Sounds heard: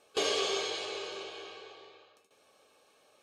crash cymbal, cymbal, percussion, musical instrument, music